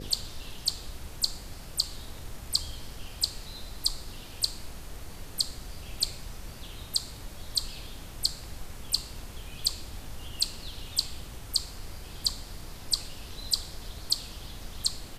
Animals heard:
Red Squirrel, Red-eyed Vireo